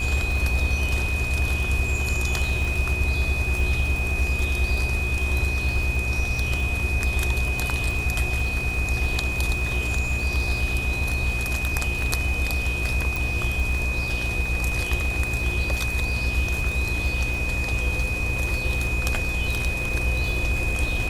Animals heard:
Black-capped Chickadee, Eastern Wood-Pewee, Red-eyed Vireo